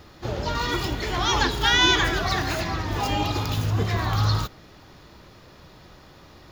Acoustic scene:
park